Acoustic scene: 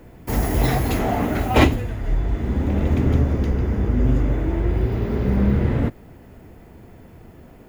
bus